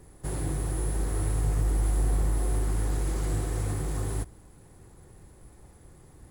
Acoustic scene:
elevator